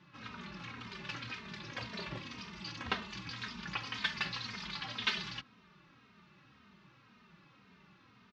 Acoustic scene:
kitchen